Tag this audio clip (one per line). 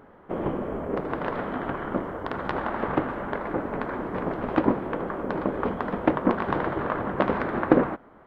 rocket
balcony
rockets
urban
bomb
pyrotechnics
fireworks
war
nature
cannon
newyear
echo
firecrackers
fire-works
fire-crackers
boom
echoey
nye
city
echoes
battle
distant
missle
explosion
delay
mortar
outdoors
new-year